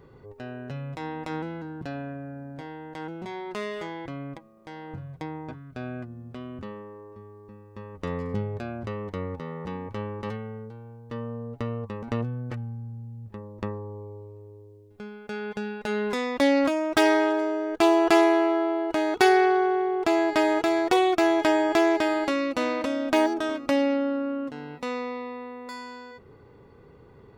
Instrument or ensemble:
acoustic guitar